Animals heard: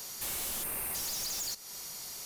Chestnut-sided Warbler, Red-eyed Vireo